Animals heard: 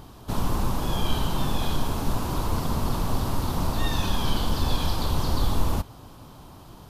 Blue Jay, Ovenbird